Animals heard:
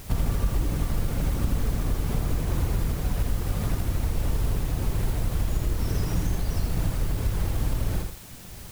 Brown Creeper